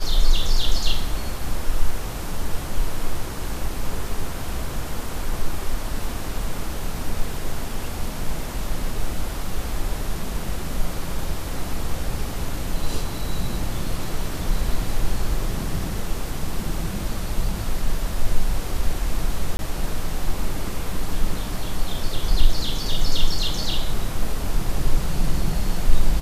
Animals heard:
Ovenbird, Winter Wren